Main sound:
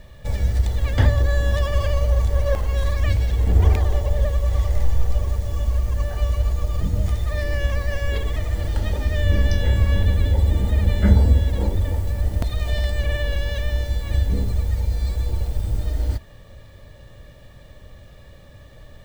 mosquito